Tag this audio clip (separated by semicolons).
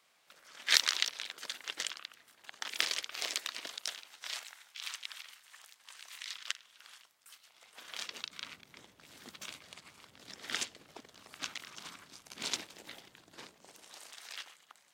stone; rocks; scraping; pebbles